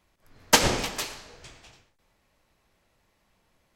A pencil case falling into the floor
This sound was recorded at the Campus of Poblenou of the Pompeu Fabra University, in the area of Tallers in the corridor A-B. It was recorded between 14:00-14:20 with a Zoom H2 recorder. The sound consist in percussive and low-mid frequency sound produced by the whole pencil case falling and impacting into the floor.